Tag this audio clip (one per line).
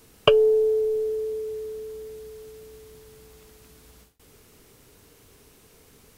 Jordan-Mills
collab-2
kalimba
lo-fi
lofi
mojomills
tape
vintage